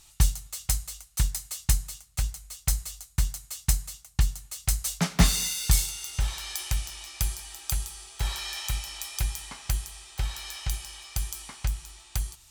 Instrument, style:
drum kit, rock